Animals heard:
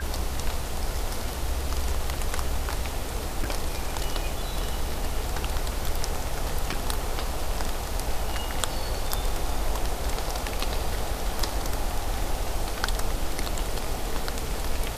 Hermit Thrush